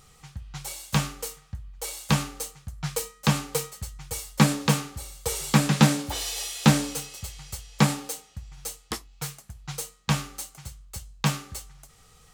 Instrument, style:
drum kit, soul